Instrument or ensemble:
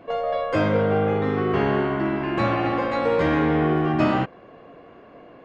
solo piano